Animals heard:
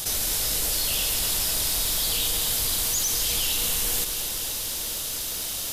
Black-capped Chickadee, Black-throated Blue Warbler, Red-eyed Vireo